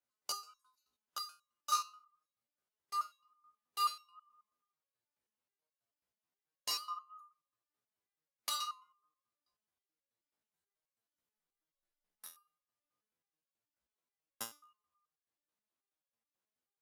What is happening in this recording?
Wobbly Can Tings
I spanked a can of deodorant with a pair of nail clippers.
It was a very naughty can of deodorant.
tin, metallic, clang, ting, metal, ding, clank, can